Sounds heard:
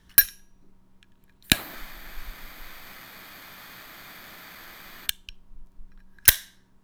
fire